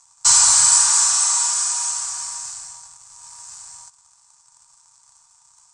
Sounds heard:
hi-hat, cymbal, percussion, musical instrument, music